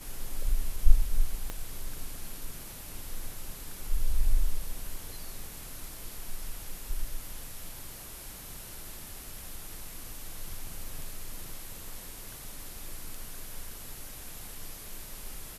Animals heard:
Hawaii Amakihi